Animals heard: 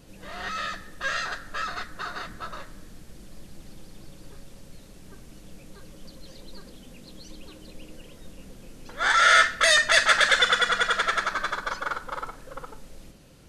Erckel's Francolin, Hawaii Amakihi, House Finch